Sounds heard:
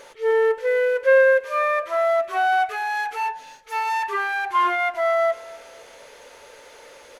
wind instrument and woodwind instrument, musical instrument, music